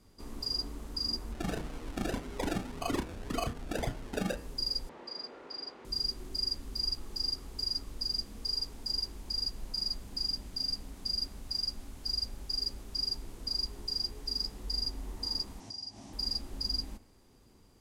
CRICKET ON CATS CREEP
Lone cricket looking for love
insect, summer, cricket, crickets, nature